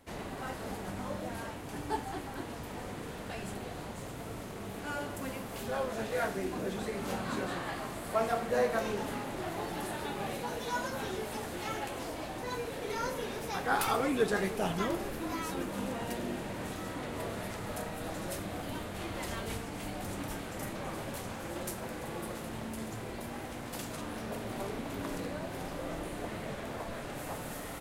Covent Garden rain 5
Was in central London with a half an hour to spare. It was a rainy day in September. Each clip is a few minutes long with sounds of people chatting and walking by. Some clips have distant music or cars driving by. Some clips suffer a bit of wind noise.
Covent-Garden, tourists, London, rainy-day, ambient, soundscape, atmosphere, field-recording, ambience, crowds